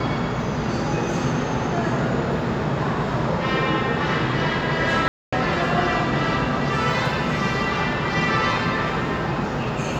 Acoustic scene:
subway station